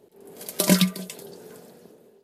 Testing my iPhone 6 Plus's (mono) microphone with Voice Memos. Pooping in a toilet. Disgusting. I am gross, ain't I?